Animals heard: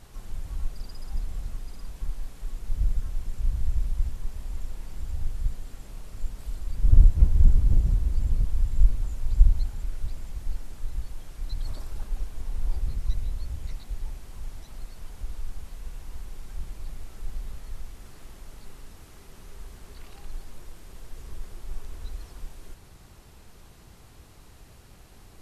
Quailfinch